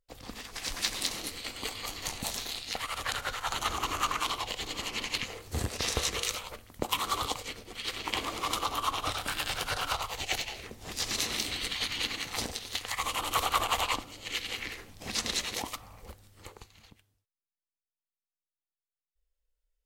Cleaning teeth with toothbrush.
cz, cleaning, tooth, hygiene, panska, toothbrush, teeth, bathroom, brushing